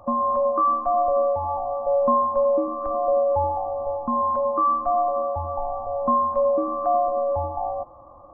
ambienta-soundtrack FM-Retweek miramba-dreamer 120
using as a 'dreaming sound' in the "Ambienta" main theme soundtrack. the performance will take place next 2 august in Piazza Sirena, Francavilla al mare (Italy).
sequence, scoring, cinematic, loop, key, arp, arpeggio, sweet, float, kids, dreaming, film, synth, theatre, dream, contemporary, ambience, theme, atmosphere, synthesizer, jingle, vibes, chimes, mallet